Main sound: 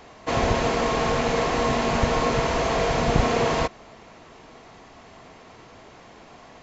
fan